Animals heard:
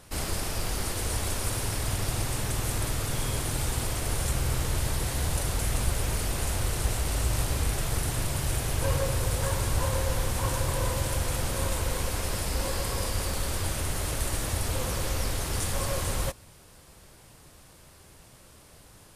Orange-crowned Warbler